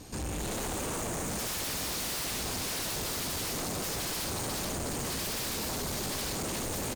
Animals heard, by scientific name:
Gymnotympana varicolor